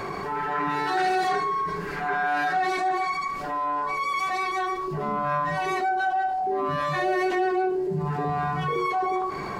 Cello in electroacoustic music
This is a recording made in a rehearsal session for an electroacoustic orchestra, where cello is played and the resulting sound is morphed.
electro-acoustic, staccato